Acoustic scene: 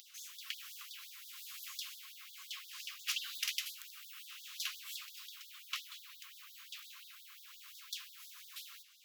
bus